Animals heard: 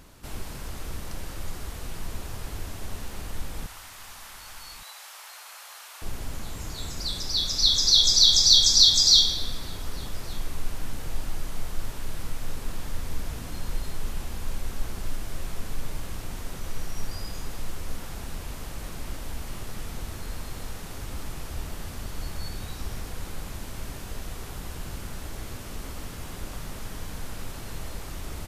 Black-throated Green Warbler, Ovenbird